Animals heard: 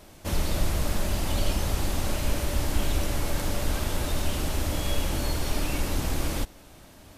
Hermit Thrush, Ovenbird, Red-eyed Vireo